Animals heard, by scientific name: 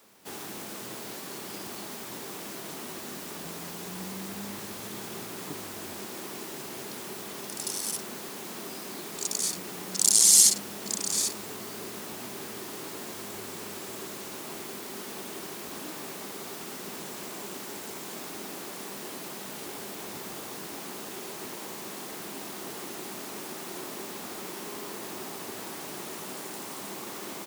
Chorthippus dorsatus